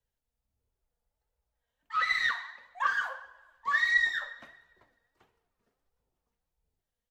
girl scream frank 7
screaming, screams, scream, girl, scary, woman, horror